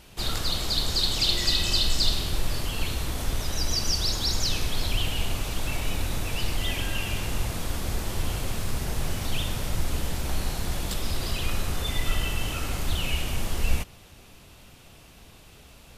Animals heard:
American Robin, Chestnut-sided Warbler, Eastern Wood pewee, Ovenbird, Red-eyed Vireo, Wood Thrush